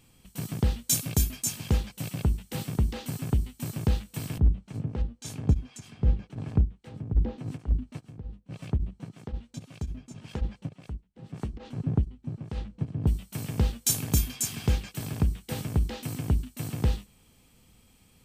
Different & Phase
Only the built in filter was used.All samples start with the unprocessed loop (VST Effect bypassed) and then the effect is switched on.This sample is a rhythmic loop running through the Trance Gate pattern gate and built in filter with LFO. Filter set to LP with very high settings on resonance, cutoff and modulation.This sample is a rhythmic loop running through the Trance Gate pattern gate and built in filter with LFO. Slightly different gate patterns and filter settings used to process the left and right channels, the phase on one of the channels was also inverted before mixing back.
drums, effect, filter, gate, lofi, loop, test, vst